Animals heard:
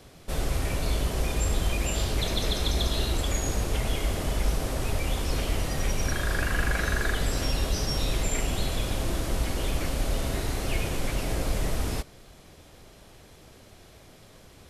Gray Catbird, Song Sparrow, unidentified bird